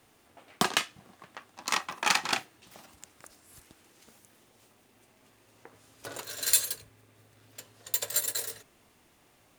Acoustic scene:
kitchen